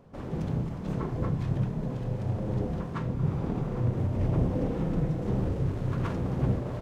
Machine Steampunk Factory
Atmosphere, Movie, Artificial, Cinematic, Wind, Ambiance, Fiction, Unusual, Synthetic, Industrial, Science, Sci-Fi, Ambience, Ambient, Mechanical, Film, Noise, Weird, Strange, Steampunk, Crazy, Alien, Factory, machine, Machinery, Trains